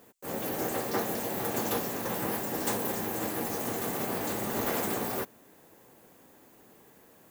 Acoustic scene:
kitchen